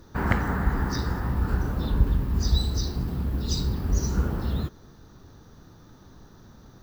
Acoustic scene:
residential area